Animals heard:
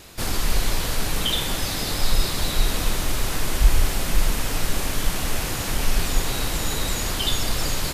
Golden-crowned Kinglet, Mountain Chickadee, Red-breasted Nuthatch, Western Tanager, Yellow-rumped Warbler